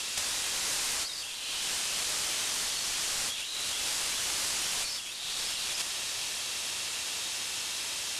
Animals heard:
Ovenbird, Red-eyed Vireo